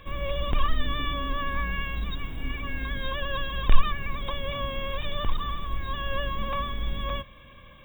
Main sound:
mosquito